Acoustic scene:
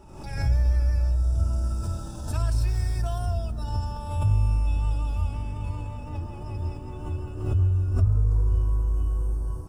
car